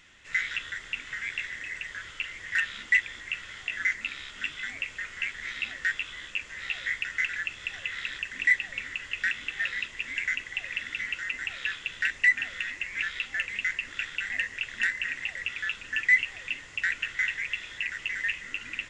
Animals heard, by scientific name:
Boana bischoffi, Leptodactylus latrans, Physalaemus cuvieri, Scinax perereca, Sphaenorhynchus surdus